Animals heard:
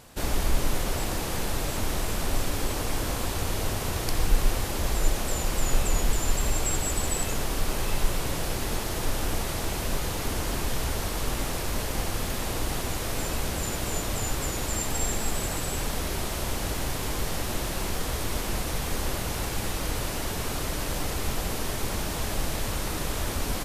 Golden-crowned Kinglet, Red-breasted Nuthatch